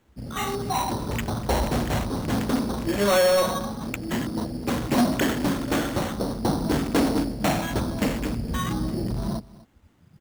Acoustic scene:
restaurant